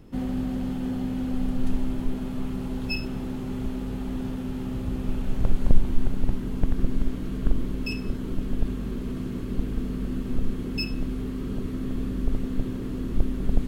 Vending Machine - hot drink
This is me getting a decaffeinated coffee from the vending machine at work, with the sound of two 5p pieces going into the coin feeder. This is the full take so ends with me singing o myself like an absolute goon.
beverage, change, coffee, coin, cup, dispense, dispensing, drink, drinks, feeder, hot, machine, paper, pennies, pour, pouring, soup, tea, Vending